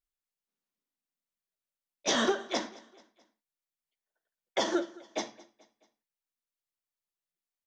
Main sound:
cough